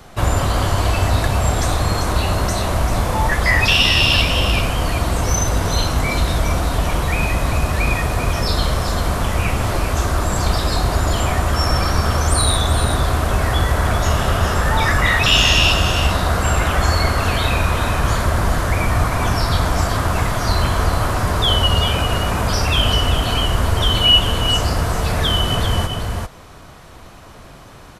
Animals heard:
Brown-headed Cowbird, European Starling, Gray Catbird, Red-winged Blackbird